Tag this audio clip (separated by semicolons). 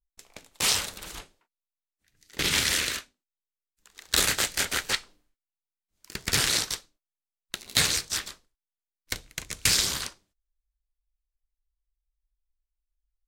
paper-rip; paper-tear; spiral-notebook; paper; rip; tear